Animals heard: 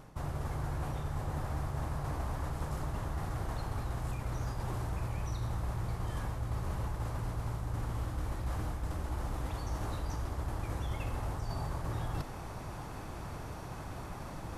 Gray Catbird